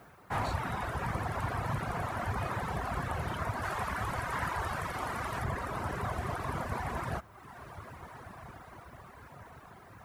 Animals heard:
Common Grackle